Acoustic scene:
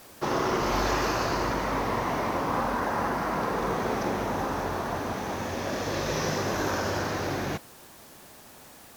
street